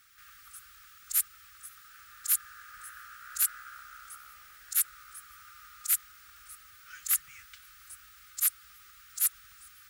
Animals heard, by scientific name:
Eupholidoptera uvarovi